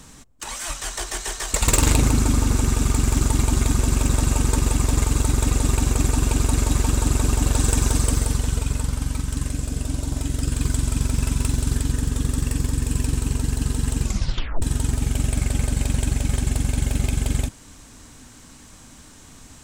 forklift running for a short time then shutting it off